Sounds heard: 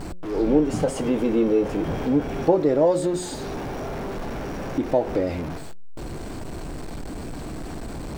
male speech and man speaking, speech, human voice